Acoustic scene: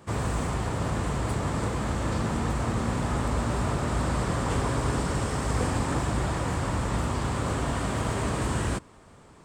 street